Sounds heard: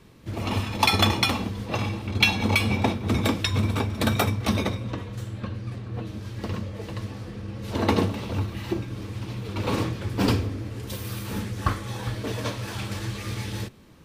cutlery dishes, running water